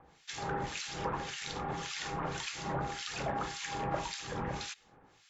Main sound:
pump